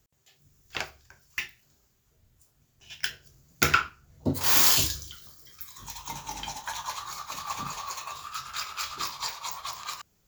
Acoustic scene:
restroom